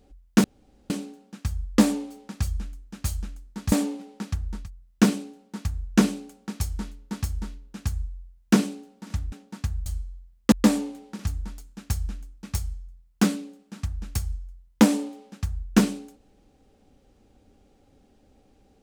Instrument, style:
drum kit, hiphop